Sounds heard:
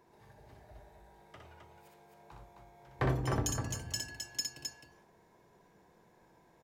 coffee machine, cutlery dishes, running water